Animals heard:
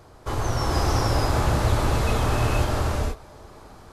Gray Catbird, Red-winged Blackbird